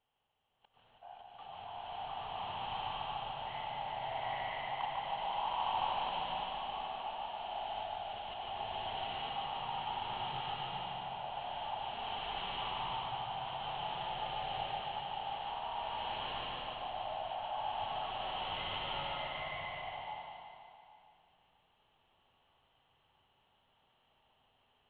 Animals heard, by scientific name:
Boana bischoffi, Dendropsophus minutus, Leptodactylus latrans